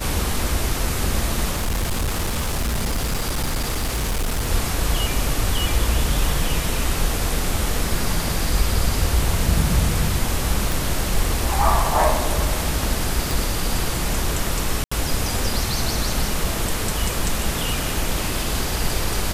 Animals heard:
American Robin, Dark-eyed Junco, Nashville Warbler